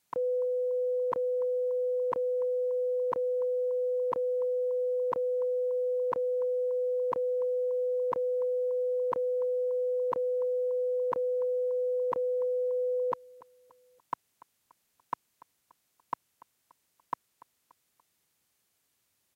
WWV-style time signal
This is a precise emulation of the audible time signal broadcast by radio station WWV of the NIST in the USA on shortwave. This recording was produced via a program I wrote that emulates the time signal and recreates it from scratch, but it conforms precisely to the specs of the real signal. The only part missing is the voice announcement of the time, which, in the real broadcast, is made during the last fifteen seconds of each minute (which is why the tone changes to just clicks during that time).
There are two minutes in the recording, but it should be easy to loop it or otherwise modify it for other durations. Since this audio file was computer-generated from scratch, it contains no noise, but the real broadcast has some static and noise, especially at large distances from the transmitter in Colorado.
Generated by special software / 48.1 kHz 16-bit stereo